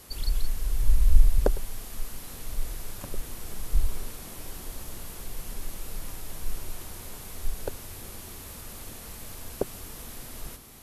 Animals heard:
Hawaii Amakihi